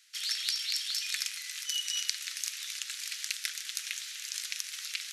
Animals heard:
Hawaii Amakihi, Iiwi